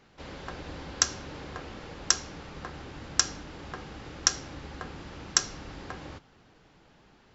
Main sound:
valve